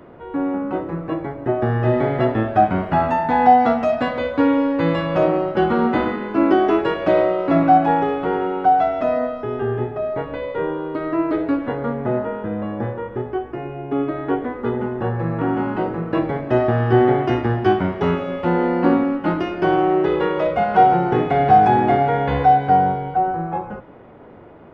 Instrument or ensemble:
solo piano